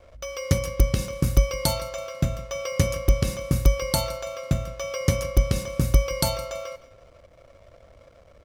Mix-loop-1-Tanya v
drum, music-box